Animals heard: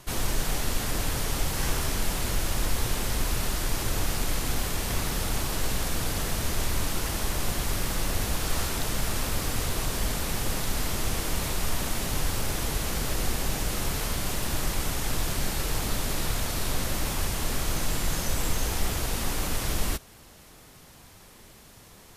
Blackburnian Warbler